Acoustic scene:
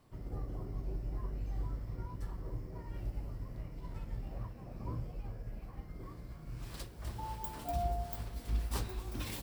elevator